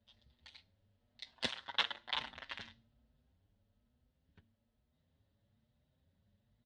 SPRAY NOISE
Sound of the shake of a spray can recorded with a Tascam DR 40
SPRAY, AEROSOL, CAN